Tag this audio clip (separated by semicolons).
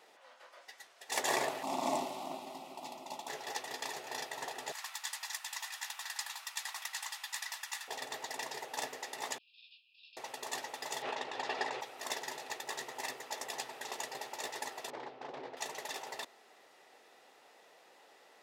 start; motor; engine; v8